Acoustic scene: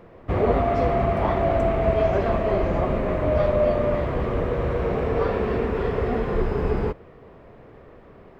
subway